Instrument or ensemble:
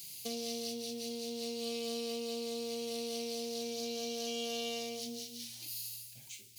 tenor saxophone